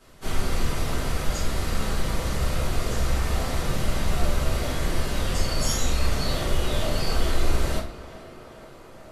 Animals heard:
Orange-billed Nightingale-Thrush, Rufous-capped Warbler